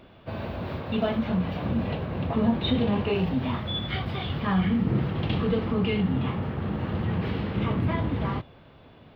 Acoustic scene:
bus